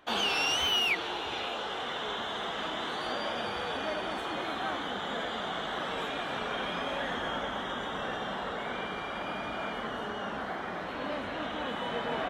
The sound of whistles during a football match in a stadium.